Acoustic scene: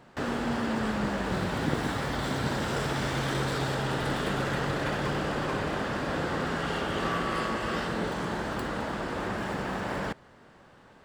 street